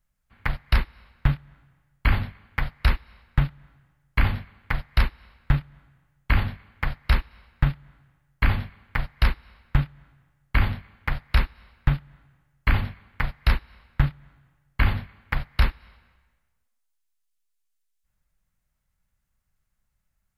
self made drum loop 1
drum-loop, drums, beat, loop, rhythm